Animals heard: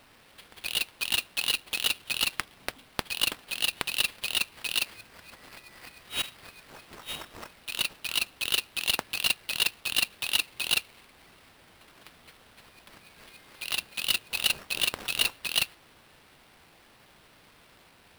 Pale Prinia, Pygmy Batis, Yellow-breasted Apalis